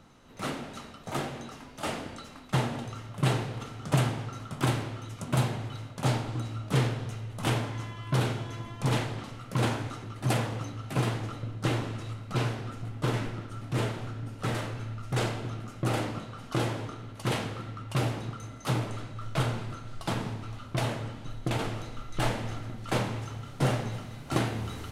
Street protest due to electrical power shutdown, Buenos Aires, Feb. 2015
batucada, gritos, protesta, Riot, street-protest